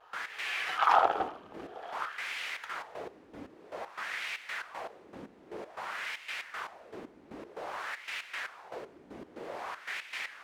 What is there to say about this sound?
Pumpmkin Guts Squish 5
Pumpkin Guts Squish
pumpkin, squish, guts